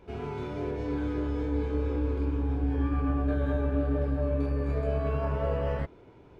Soundscape Destiny
Made with Roland Jupiter 80.
synth, atmospheric, soundscape